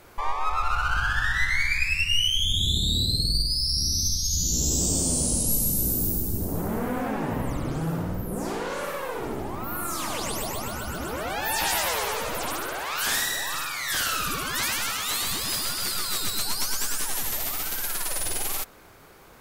Weird chirp
After some time with messing around with an audio expression evaluator just with some basic trigonometry sin and cos expressions I came up with this. Not sure what to call it but it has a creepy effect to it. Hopefully someone will get use out of it.
The expershion that was used was
"sin(2*pi*(100*9.78399 + (exp(9.78399*ln(200-100)/10)-1)))"
of course this is the raw sound i edited it and ran it through some filters as well.